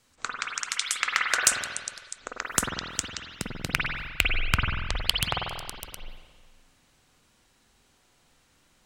knuckle cracks
Various hand,fingers,back and foot cracks.
knuckles, cracking, knuckle-cracking